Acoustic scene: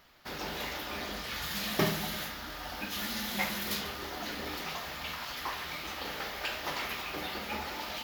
restroom